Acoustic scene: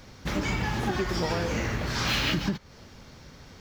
restaurant